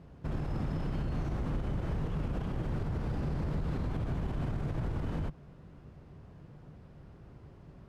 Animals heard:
Black-throated Green Warbler, Pine Warbler, Red-eyed Vireo